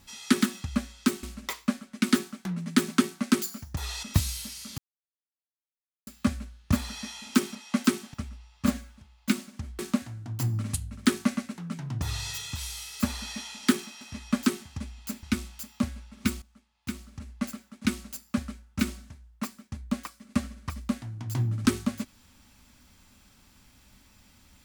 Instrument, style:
drum kit, neworleans